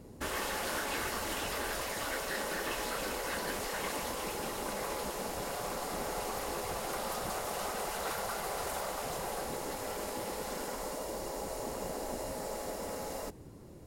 Toilet Flush
Toilettenspülung
Chasse d‘eau
Sciacquone
Inodoro
Stereo / Zoom H1
bathroom, flush, flushing, restroom, toilet, washroom